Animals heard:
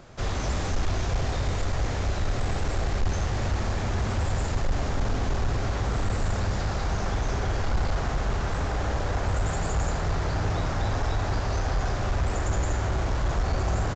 American Goldfinch, Black-capped Chickadee